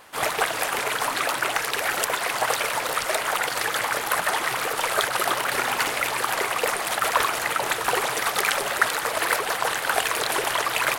Field recording of a river in Norway. Taken with a zoom h4 recorder.